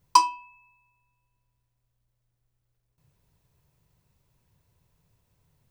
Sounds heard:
bell, percussion, musical instrument, music